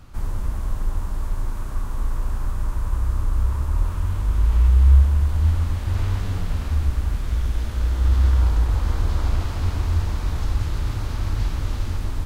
Driving by, snowy day
06.01.2016, outside
Recorded with a crude DIY binaural microphone and a Zoom H-5.
Cut and transcoded with ocenaudio.
by, driving, field-recording